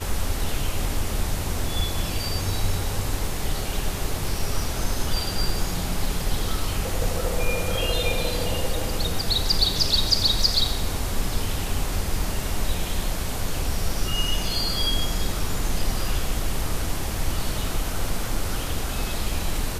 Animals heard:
Black-throated Green Warbler, Brown Creeper, Hermit Thrush, Ovenbird, Red-eyed Vireo